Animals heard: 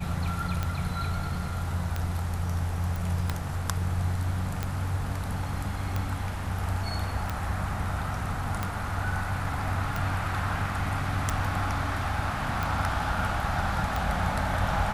American Robin, Blue Jay, Canada Goose, Northern Cardinal